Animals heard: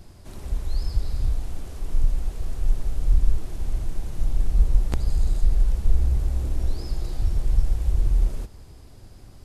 Eastern Phoebe